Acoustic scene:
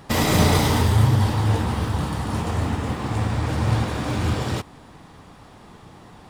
residential area